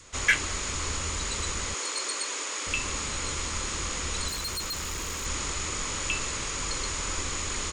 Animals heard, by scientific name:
Boana bischoffi, Sphaenorhynchus surdus